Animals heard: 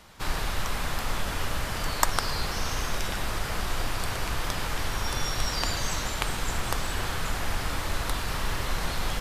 Black-capped Chickadee, Black-throated Blue Warbler, Black-throated Green Warbler, Blackburnian Warbler